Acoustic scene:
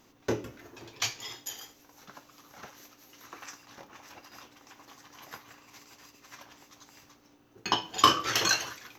kitchen